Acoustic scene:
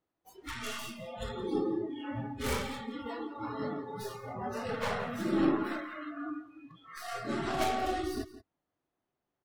restaurant